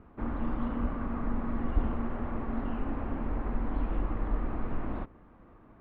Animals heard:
Red-eyed Vireo